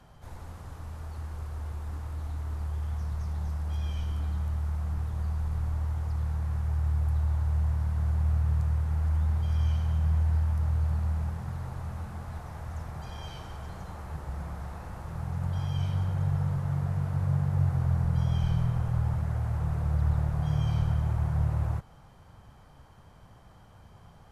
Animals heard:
American Goldfinch, Blue Jay